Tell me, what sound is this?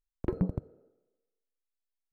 Confirmation Sound
UI sound effect. On an ongoing basis more will be added here
And I'll batch upload here every so often.
SFX, UI, Sound, Confirmation, Third-Octave